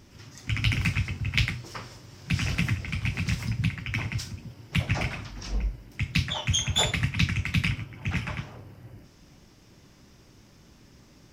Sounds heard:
door open close, footsteps, keyboard typing